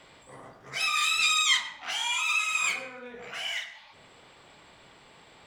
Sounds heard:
livestock and farm animals and working animals, animal